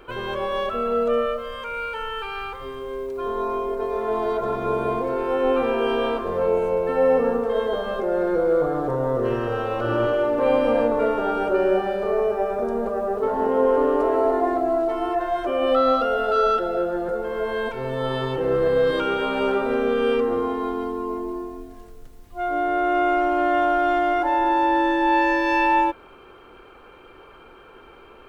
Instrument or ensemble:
wind octet